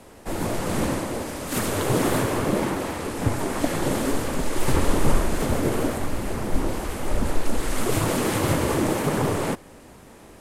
Puget Sound Waves
Recorded w/Tascam DR-40 at Sequalitchew, Puget Sound, Washington state. A windy day was causing some boisterous small waves.